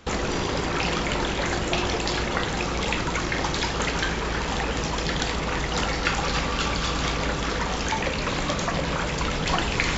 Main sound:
pump